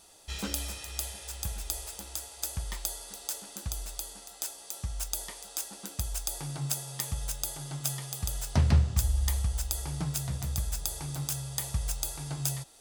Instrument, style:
drum kit, afrocuban